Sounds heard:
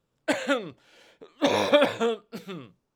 cough, respiratory sounds